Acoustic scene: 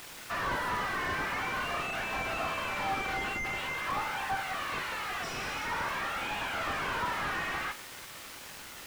subway station